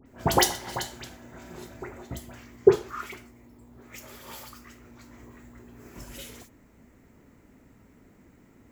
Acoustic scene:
kitchen